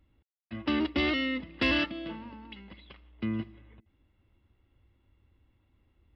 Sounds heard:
guitar, plucked string instrument, musical instrument, music